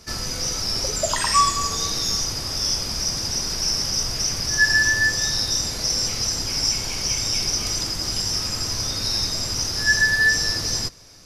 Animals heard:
Great Antshrike, Piratic Flycatcher, Russet-backed Oropendola, Thrush-like Wren, Undulated Tinamou, White-winged Becard, unidentified bird